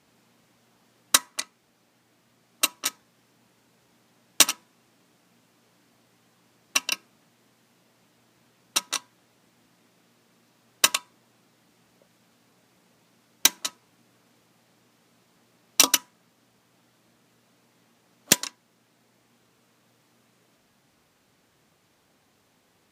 Sound of metal drawer handle being jostled, recorded with internal mic of iPhone 4S (sorry to all audio pros 😢). Poor man's imitation of unknown mechanical sound inside grandfather clock.